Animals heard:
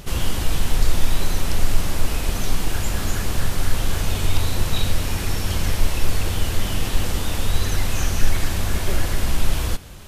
American Robin, Eastern Wood pewee